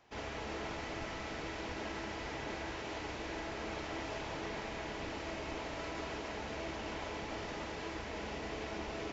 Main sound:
fan